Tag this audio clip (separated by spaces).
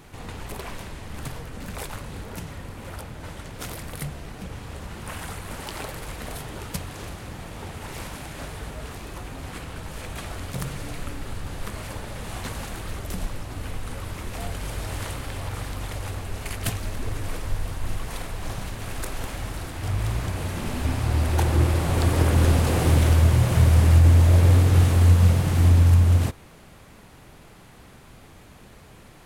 ambient city field-recording